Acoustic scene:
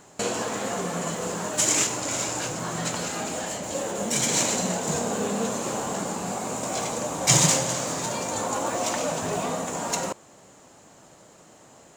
cafe